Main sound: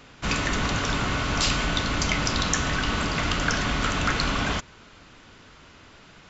pump